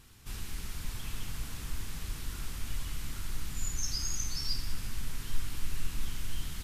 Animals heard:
Brown Creeper